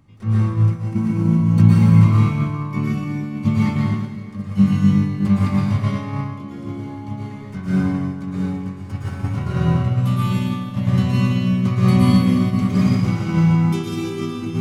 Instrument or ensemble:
acoustic guitar